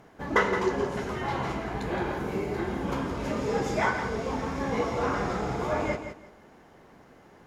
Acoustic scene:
crowded indoor